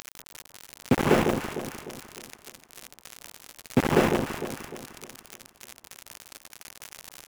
1 Minute sample loop of a fireworks explosion field recording, Easter Saturday, Neutral Bay, Sydney, Australia.